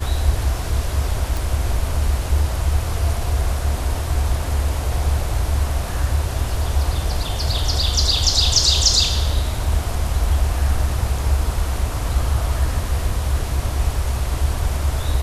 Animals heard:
Ovenbird